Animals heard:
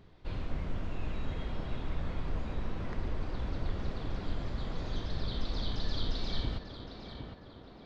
Black-capped Chickadee, Hermit Thrush, Ovenbird, Rose-breasted Grosbeak